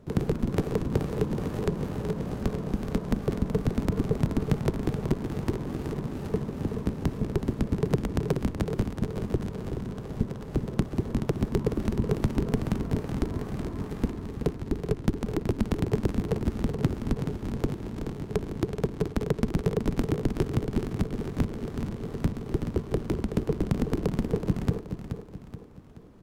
synthetic, cricket-like sounds/atmo made with my reaktor-ensemble "RmCricket"